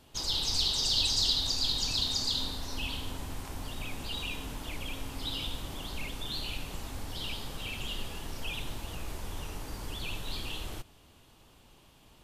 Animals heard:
Ovenbird, Red-eyed Vireo